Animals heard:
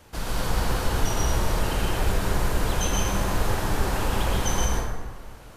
Red-eyed Vireo, Rose-breasted Grosbeak